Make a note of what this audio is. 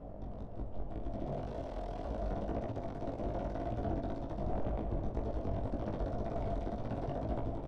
bike-chain
Close-miked recording of a bicycle chain. Recorded in mono with an AKG C1000s.